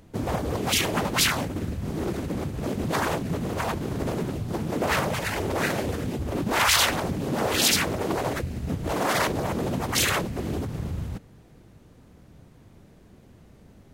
This sample is part of the “Wind” sample pack. Created using Reaktor from Native Instruments. High frequencies and quite speedy and short whipping sounds.
ambient, drone, reaktor, soundscape, wind